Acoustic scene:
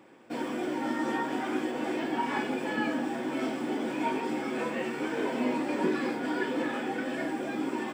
park